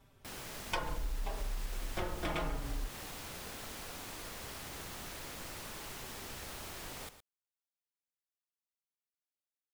Metal door 01
Original track has been recorded by Sony IRC Recorder and it has been edited in Audacity by this effects: Paulstetch, Tremolo and Change tempo/pitch
iron, house, steel, door, metal-door